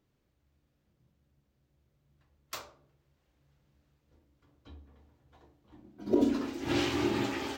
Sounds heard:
light switch, toilet flushing